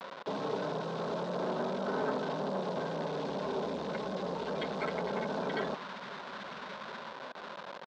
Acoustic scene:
bus